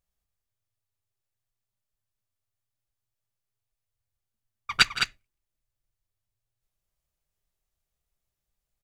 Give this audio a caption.
Bottle open
open, drink, vodka, opening, close, jaloviina, closing, old, alcohol, bottle